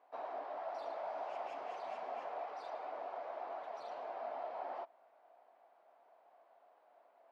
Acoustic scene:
park